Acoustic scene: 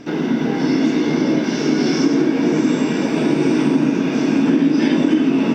subway